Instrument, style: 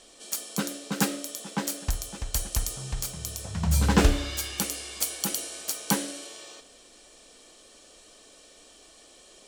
drum kit, jazz